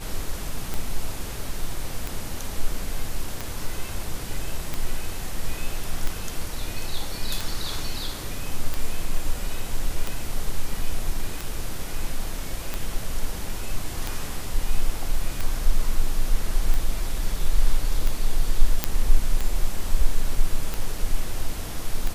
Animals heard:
Golden-crowned Kinglet, Ovenbird, Red-breasted Nuthatch